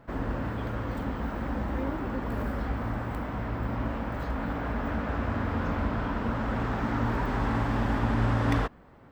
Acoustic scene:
street